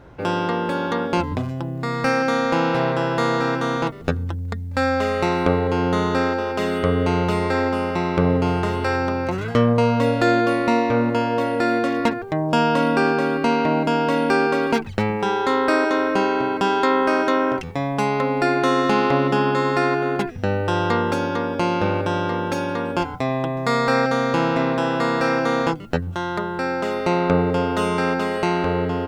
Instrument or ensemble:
acoustic guitar